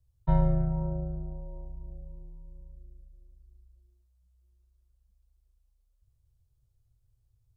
G2 thin strs
Standard open G chord except the E (1st) string which has the 3rd fret held; but the only strings played are the E (1st), B (2nd), and G (3rd). Up strum. If any of these samples have any errors or faults, please tell me.
clean, guitar, nylon-guitar, open-chords